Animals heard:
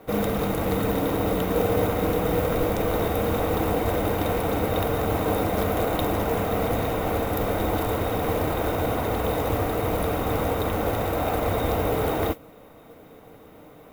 Blue Jay